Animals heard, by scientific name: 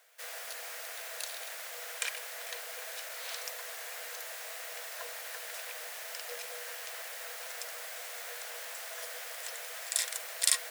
Poecilimon nonveilleri